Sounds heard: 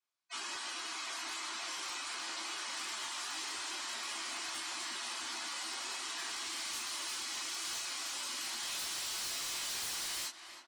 wind